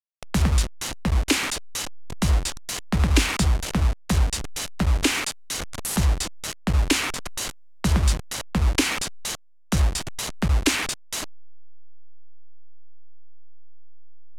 Drums Electronic Loop 128 bpm
IDM ambient experimental drums loop. 128 bpm
w3ird0-d4pth
sticks, percs, 130-bpm, drum-loop